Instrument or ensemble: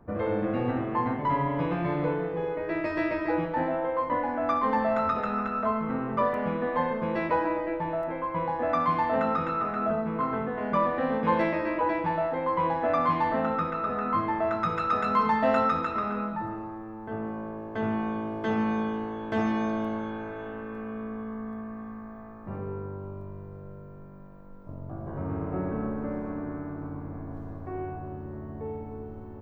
solo piano